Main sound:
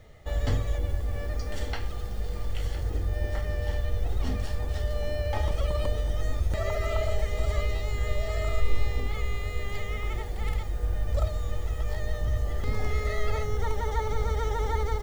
mosquito